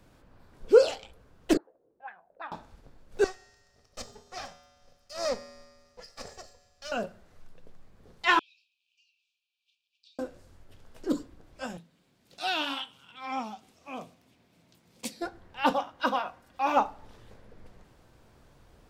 man being hit ouch painful yelling beatdown 1
beatdown, grunt, pain, hit